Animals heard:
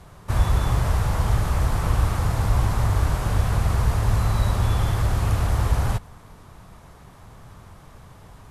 Black-capped Chickadee